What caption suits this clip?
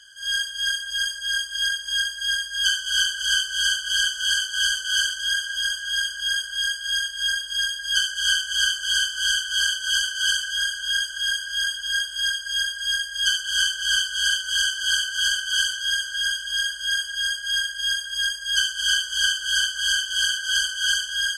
slasher horror
The original user is "memz" and the title they made is "Thriller Score Horror Scene". The only thing I did was rearrange the audio so that it echoes in and out.
If you appreciate the sound, give "memz" the accolades and not me.
eerie, horror, horror-fx, loop, loopable, scary, slasher